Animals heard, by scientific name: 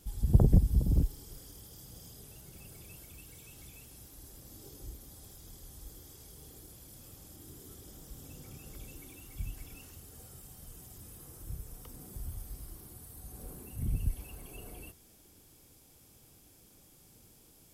Neotibicen lyricen